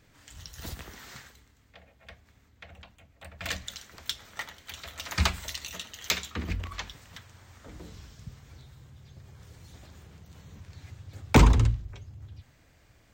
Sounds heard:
door open close, keychain